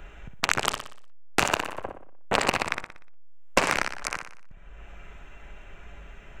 crack bones
bones, crack, sfx